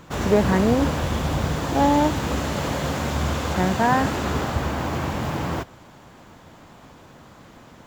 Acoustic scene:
residential area